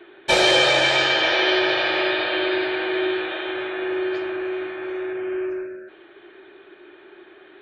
This Hit was recorded by myself with my mobilephone in New York.
Sample, LiveDrums, MobileRecord, Hit, Pre-Mastered